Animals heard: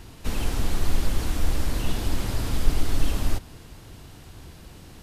Red-eyed Vireo